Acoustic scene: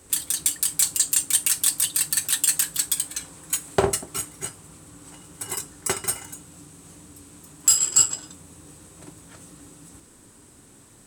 kitchen